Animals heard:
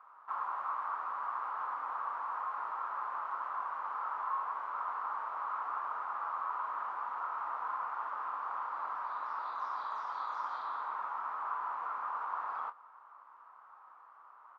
Ovenbird